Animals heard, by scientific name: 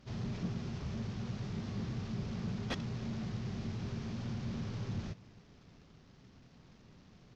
Leptophyes punctatissima